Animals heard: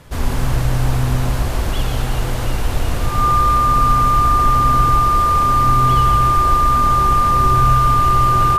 Tufted Titmouse, Yellow-bellied Sapsucker